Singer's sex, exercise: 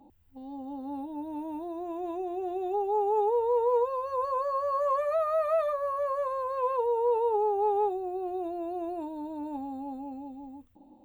female, scales